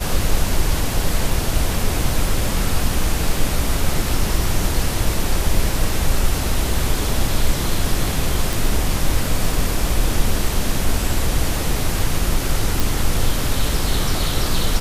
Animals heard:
Ovenbird